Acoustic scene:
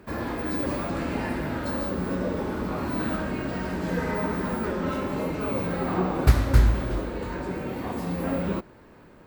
cafe